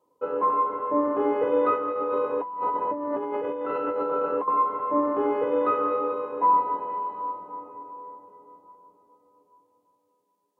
lonely piano2 60bpm
pad, piano, background-sound, instrumental, mood, atmosphere, ambient, background, scary, soundscape, drama, horror, chord, trailer, suspense, movie, dramatic, instrument, music, radio, spooky, dark, jingle, interlude, cinematic, film, loop, ambience